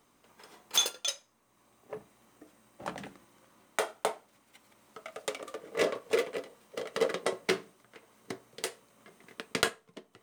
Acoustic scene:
kitchen